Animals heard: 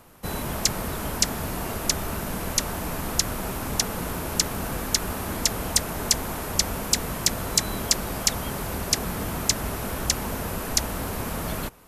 White-crowned Sparrow